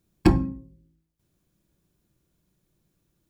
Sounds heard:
bowed string instrument, musical instrument, music